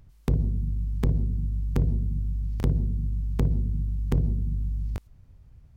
Wanted a drum with deep and soft vibrations, even with long tail and a clean spectra. I designed a small numbers and selected this one. It's on the spot. The cheap microphone I use may not register the wide and clean sound.
made, home, drum